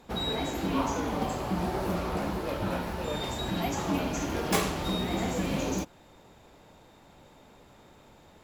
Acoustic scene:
subway station